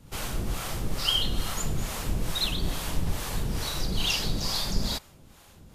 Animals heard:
Blue-headed Vireo, Ovenbird, Red-eyed Vireo, Unknown